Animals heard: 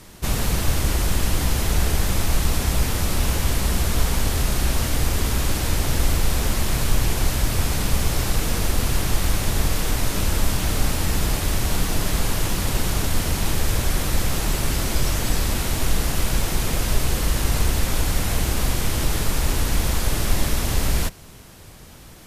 Golden-crowned Kinglet, Magnolia Warbler